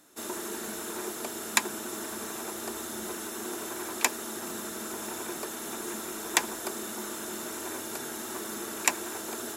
cassette deck tape turn
cassette, tape